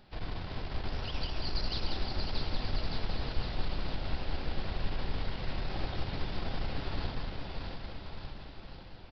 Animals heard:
Chestnut-sided Warbler, Indigo Bunting, Ovenbird, Red-eyed Vireo